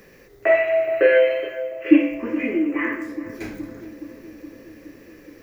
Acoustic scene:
elevator